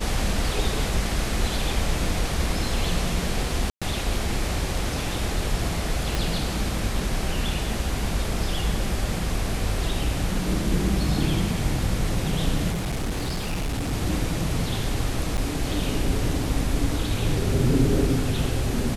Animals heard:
American Goldfinch, Red-eyed Vireo